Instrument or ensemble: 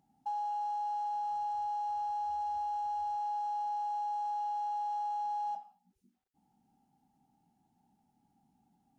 renaissance organ